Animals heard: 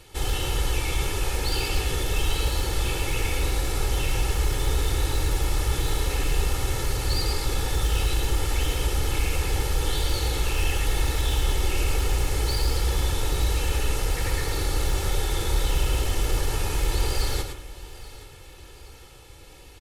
Eastern Wood-Pewee, unidentified bird